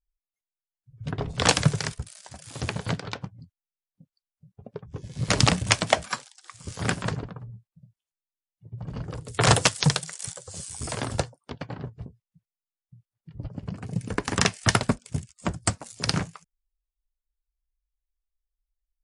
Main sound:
drums